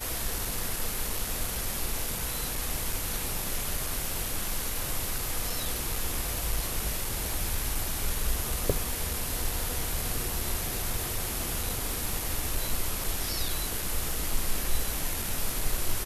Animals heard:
Hawaii Amakihi, Warbling White-eye